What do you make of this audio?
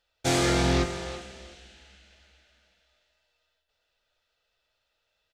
guitar and drums (1/4) 90bpm Fsus